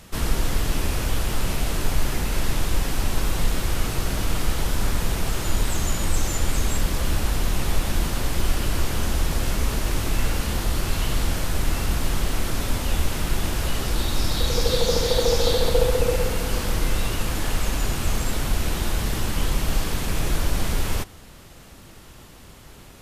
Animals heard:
Blackburnian Warbler, Ovenbird, Pileated Woodpecker